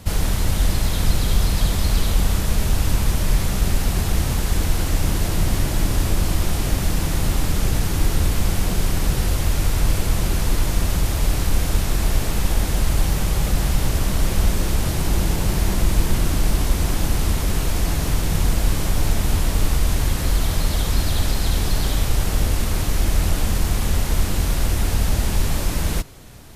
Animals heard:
Ovenbird